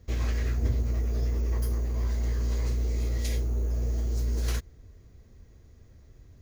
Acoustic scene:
kitchen